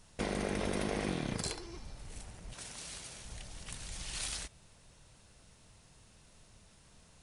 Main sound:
chainsaw